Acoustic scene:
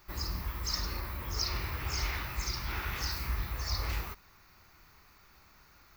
park